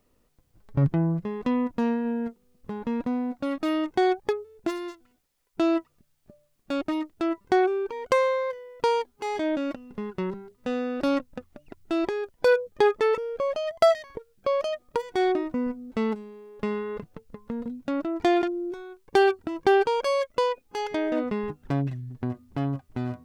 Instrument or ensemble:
acoustic guitar